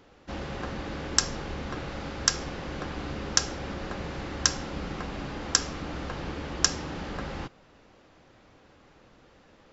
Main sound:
valve